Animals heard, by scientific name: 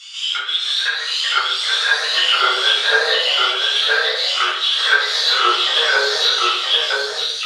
Boana faber, Elachistocleis bicolor, Sphaenorhynchus surdus